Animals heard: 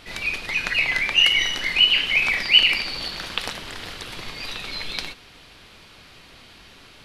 Apapane, Red-billed Leiothrix